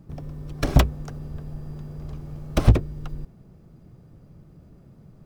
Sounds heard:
car, motor vehicle (road), vehicle